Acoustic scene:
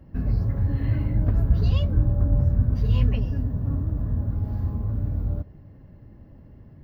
car